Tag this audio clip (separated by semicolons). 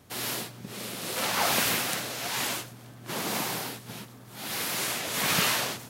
bedsheets; bed; cloth; sheets